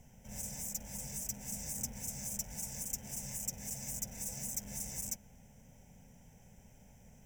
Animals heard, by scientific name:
Chorthippus apricarius